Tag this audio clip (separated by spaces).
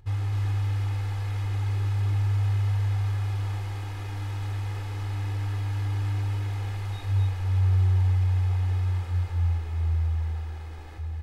button turn speed electric off beep turning change fan switch speeds